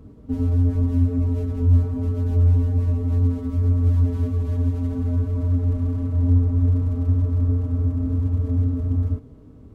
archi soundscape electric1
Using instances of Surge (synth) and Rayspace (reverb)
Sounds good for engine rooms.
ambiant, ship, atmosphere, ambiance, ambience, soundscape, drone, engine, ambient, electricity, electric